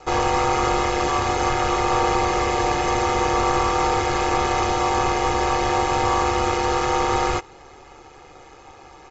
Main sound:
fan